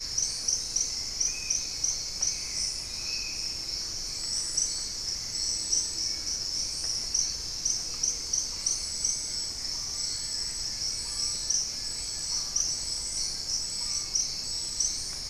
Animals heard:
Amazonian Motmot, Gray Antbird, Hauxwell's Thrush, Plain-winged Antshrike, Spot-winged Antshrike